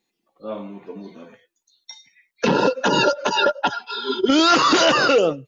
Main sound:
cough